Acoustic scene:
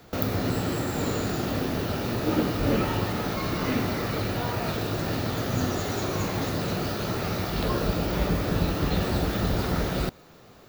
park